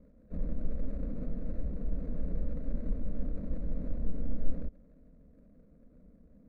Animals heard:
Eastern Chipmunk, Ovenbird